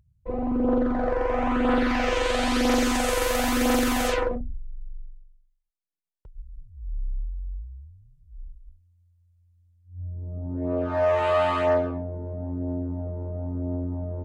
Werkstatt Test 2
Testing out the Werkstatt-01. Slightly EQ'd on the low end.
Moog, Testing, Werkstatt-01